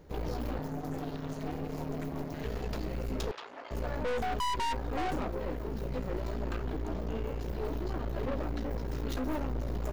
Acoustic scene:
crowded indoor